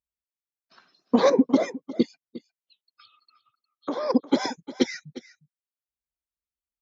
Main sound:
cough